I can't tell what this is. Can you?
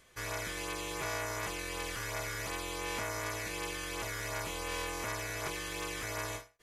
eventsounds4 - Distorted Alarm
bleep, blip, bootup, click, clicks, desktop, effect, event, game, intro, intros, sfx, sound, startup